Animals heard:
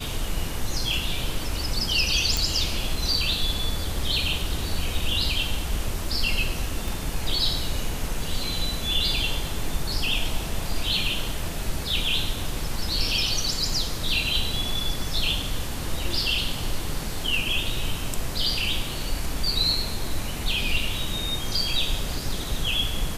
Black-capped Chickadee, Chestnut-sided Warbler, Red-eyed Vireo